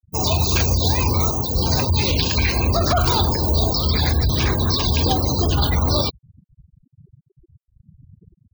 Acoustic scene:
park